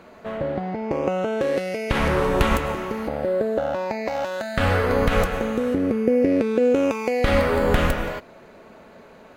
Loop made using Vanguard. cheers :)